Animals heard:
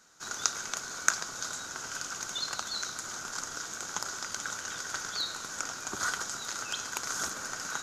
Apapane